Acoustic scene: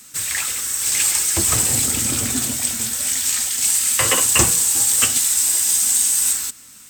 kitchen